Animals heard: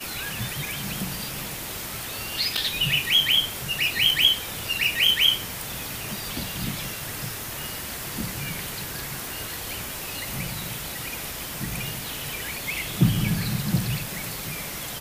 African Paradise-Flycatcher